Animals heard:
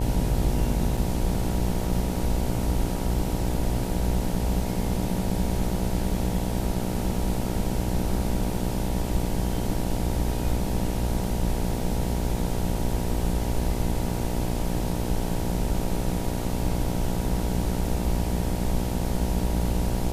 Hermit Thrush